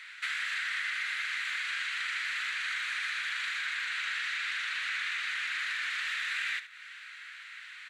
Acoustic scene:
street